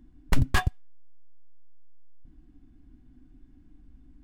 Reinforcing Membrane Clicks More Reinforcing
UI sound effect. On an ongoing basis more will be added here
And I'll batch upload here every so often.
Membrane, More, UI